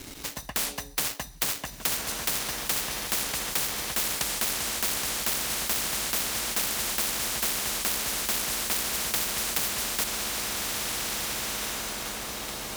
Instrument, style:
drum kit, punk